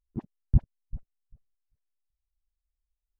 8-bit heartbeat
I was searching the internet for an 16-bit heart sound-effect but couldn't find one, so I made this myself!
This is a slow, low heartbeat made with genuine 16-bit technology!